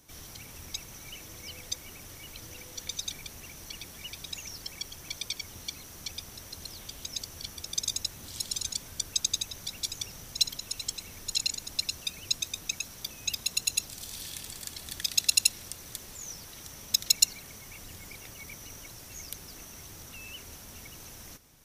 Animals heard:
Blacksmith Lapwing